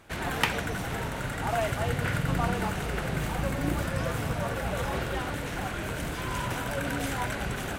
LS 34213 PH QuiapoWalk
Walking in Quiapo, Manila, Philippines. (binaural, please use headset for 3D effect).
I made this binaural audio recording while I was walking in a street of Quiapo (Manila, Philippines), going to the church where we can see the famous statue of the Black Nazareno. (The Black Nazareno is a Statue of Jesus Christ venerated by many Filipino people for its miraculous power)
At the beginning of the file, I’m walking in the street and you can hear many sellers around (very interesting soundscape according to me), and at the end of the recording, I’m arriving in the church where is located the Black Nazareno.
Recorded in January 2019 with an Olympus LS-3 and Soundman OKM I binaural microphones (version 2018).
Fade in/out and high pass filter at 80Hz -6dB/oct applied in Audacity.